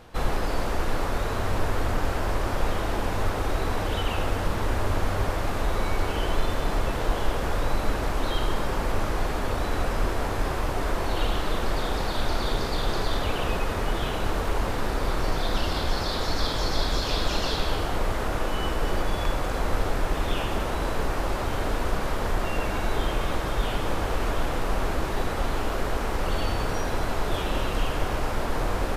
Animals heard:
Eastern Wood pewee, Hermit Thrush, Ovenbird, Red-eyed Vireo